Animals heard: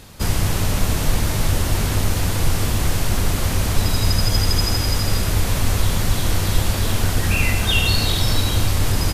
Black-capped Chickadee, Dark-eyed Junco, Ovenbird, Swainson's Thrush